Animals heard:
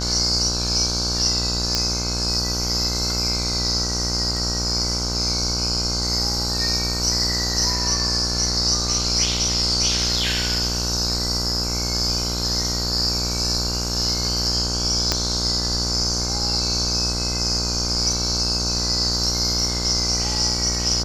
Black-faced Antthrush, Cinereous Mourner, Dusky-throated Antshrike, Fasciated Antshrike, Hauxwell's Thrush, Screaming Piha